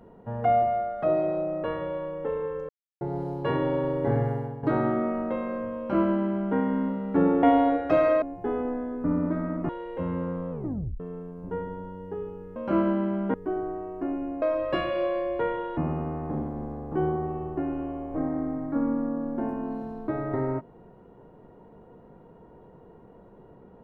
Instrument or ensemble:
solo piano